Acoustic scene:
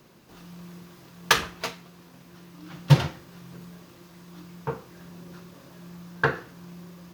kitchen